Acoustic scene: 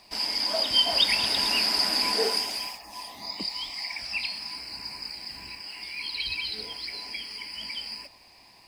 park